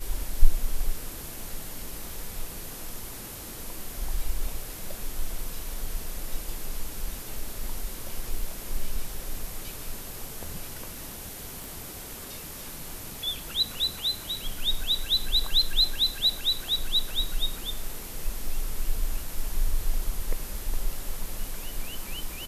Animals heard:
Spotted Sandpiper